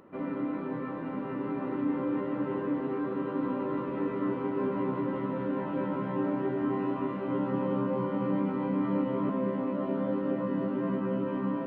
Ambient Piano Drone
Stretched out sounds of a piano. Warm and dreamy. Edited with Audacity.
dreamy, ambient